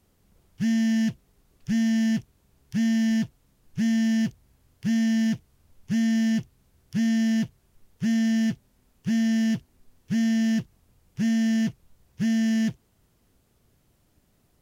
Well i needed this sound for a project myself.
I set the alarm on my smartphone and smashed the record button.